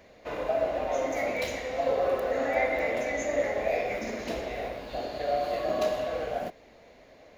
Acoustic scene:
subway station